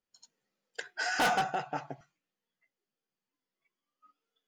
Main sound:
laughter